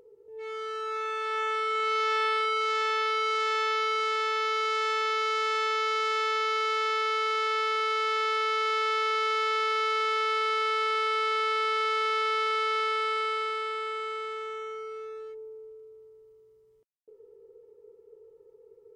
EBow Guitar A4 RS
Sample of a PRS Tremonti guitar being played with an Ebow. An Ebow is a magnetic device that causes a steel string to vibrate by creating two magnetic poles on either side of the string.
a4, ambient, drone, ebow-guitar, melodic, multisample